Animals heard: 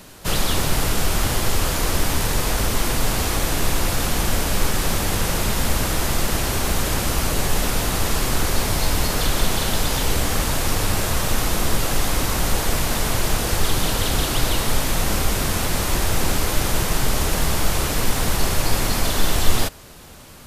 Northern Waterthrush